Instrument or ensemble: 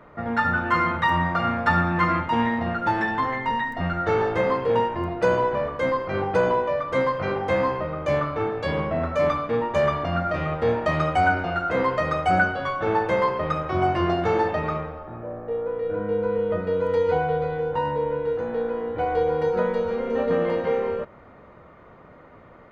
solo piano